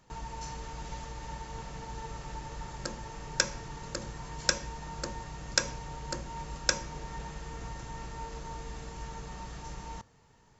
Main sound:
valve